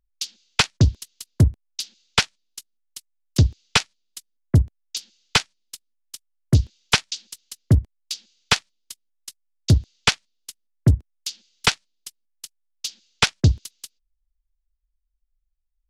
76 BPM LOFI DRUM(2) LOOP
BPM, chill, hiphop, lofi, drums, 76, Loop, Loops, pack, drum, samples, sample, music